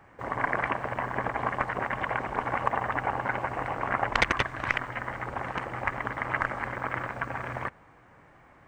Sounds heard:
boiling, liquid